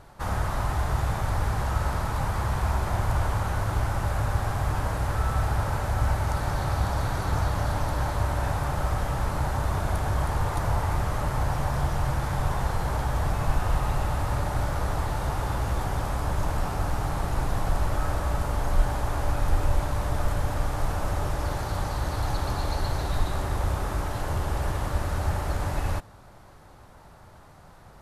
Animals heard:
Red-winged Blackbird